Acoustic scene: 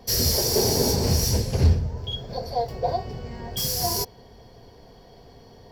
bus